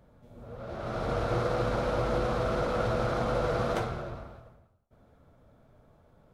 Bathroom Exhaust Fan